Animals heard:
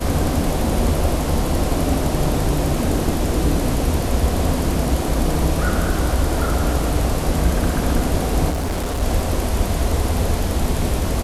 American Crow